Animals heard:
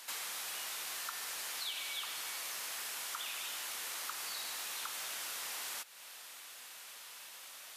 Blue-headed Vireo, Red-eyed Vireo